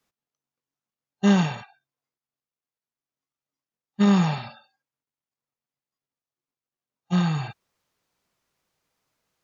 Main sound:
sigh